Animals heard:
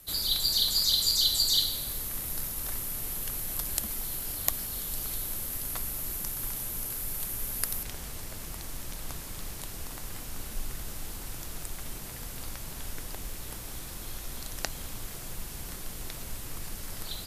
Ovenbird